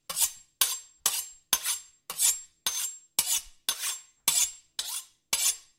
Rubbing two knives together to simulate sharpening a knife with a sharpening steel, slightly faster.Recorded with Rode NTG-2 mic into Zoom H4 recorder.
foley, kitchen, knife, ring, scrape, sharpen, sharpening, slice, steel